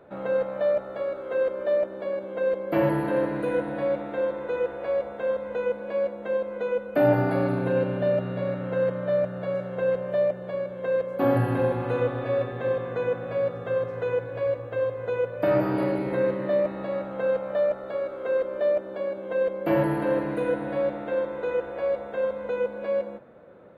Genre: Horror
My old school style of horror music